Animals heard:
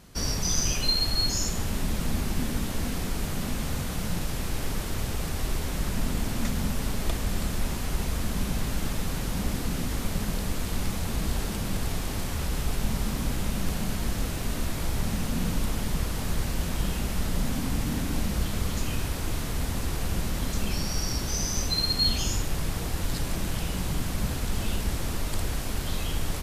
Black-throated Green Warbler, Red-eyed Vireo